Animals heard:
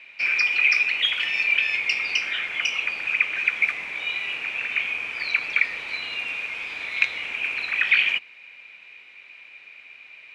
Iiwi, Omao